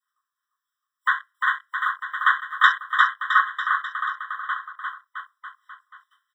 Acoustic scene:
kitchen